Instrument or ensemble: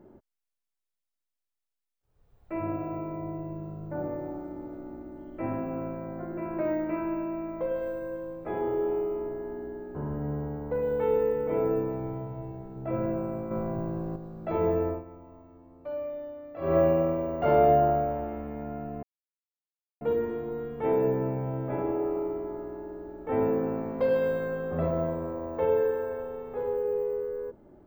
solo piano